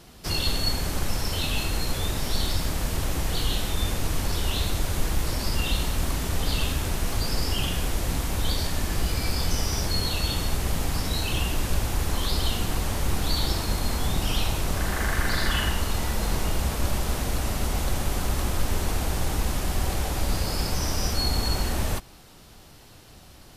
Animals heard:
Black-throated Green Warbler, Hairy Woodpecker, Hermit Thrush, Red-eyed Vireo